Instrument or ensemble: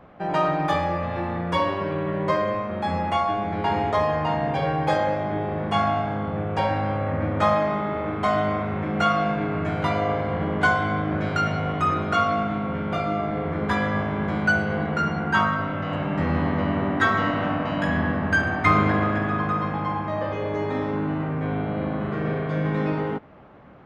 solo piano